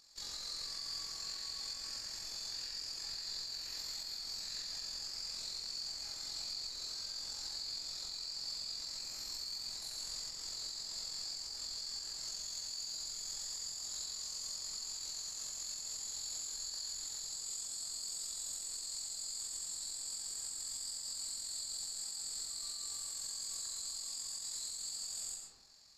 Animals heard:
Amazonian Pygmy-Owl, Little Tinamou, unidentified bird